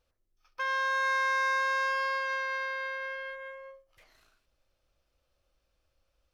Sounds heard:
wind instrument and woodwind instrument, musical instrument, music